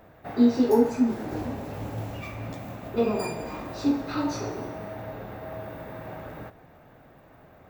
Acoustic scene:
elevator